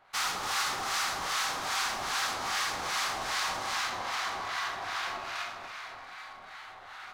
London Bridge - Mass scream in Tate Modern
general-noise, soundscape, ambience, background-sound, atmosphere, ambiance, city, london, field-recording, ambient